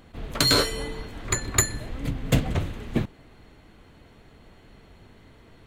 SF Cable Car (SFMT) Bell 1, then Bell 2
SF Cable Car bells ringing
San-Francisco, cable-car, bells